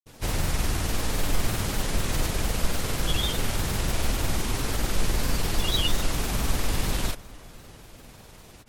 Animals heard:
Black-throated Blue Warbler, Ovenbird, Veery